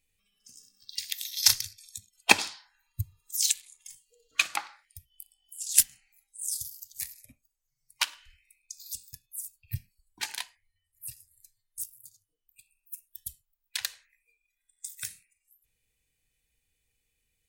the sound of getting rid of the egg shell